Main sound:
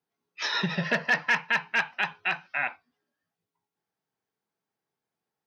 laughter